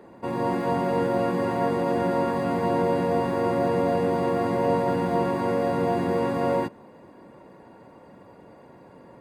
Really cool smooth pad synth
cool, pad, smooth, synth